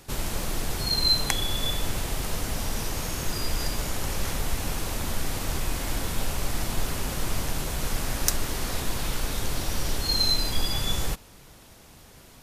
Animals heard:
Black-capped Chickadee, Black-throated Green Warbler, Ovenbird